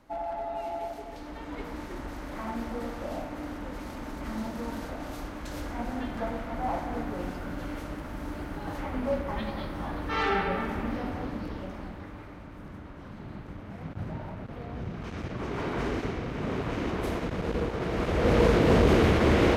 Subway Train Arriving - Pyeongchon Station, Seoul, South Korea
A binaural recording of the subway train arriving at Pyeongchon station in Seoul, South Korea. Like most stations in Seoul, it is underground and very reverberant. There is a sharp electronic bell and announcement over the loudspeaker before the train arrives.
transportation, korea, subway, binaural, seoul